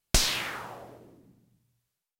EH CRASH DRUM6
electro harmonix crash drum
crash, drum, harmonix, electro